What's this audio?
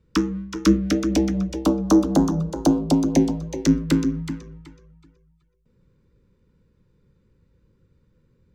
raveytomtomarp120bpm
loop analog synth 120bpm acid bleeps techno trance arpeggio